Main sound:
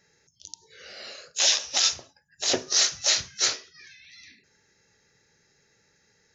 sniff